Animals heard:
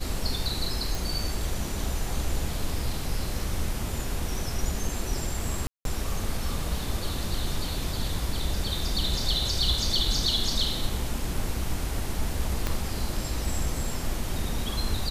Brown Creeper, Golden-crowned Kinglet, Ovenbird, Winter Wren